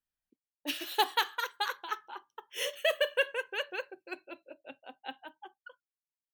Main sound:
laughter